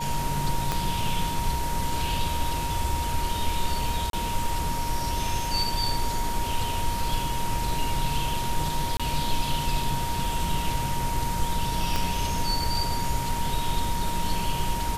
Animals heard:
Black-throated Green Warbler, Ovenbird, Red-eyed Vireo